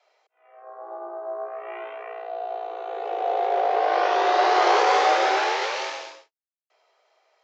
Sci-Fi Weapon Charging 02
The sound of a sci-fi cannon preparing for a blast.
spaceship, energy, laser